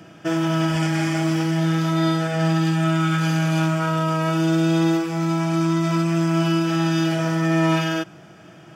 violin E'ish
bogey, terrifying, terror, thrill, background-sound, nightmare, dramatic, anxious, phantom, ghost, sinister, suspense, creepy, spooky, violin, scary, weird, drama